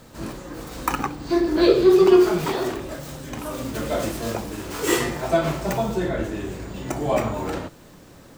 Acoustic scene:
cafe